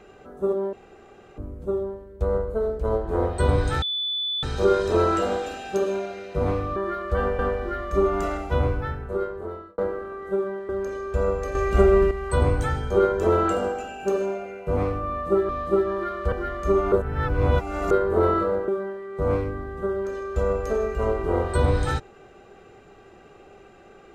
Game-Music-01
Just a simple track for games and other purposes.
Enjoy!